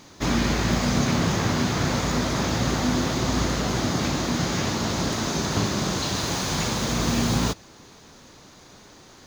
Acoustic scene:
park